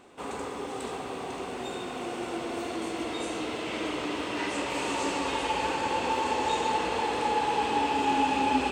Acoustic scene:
subway station